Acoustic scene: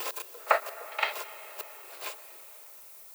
kitchen